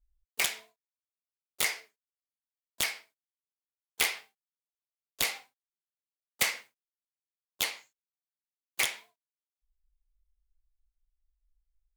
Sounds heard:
finger snapping, hands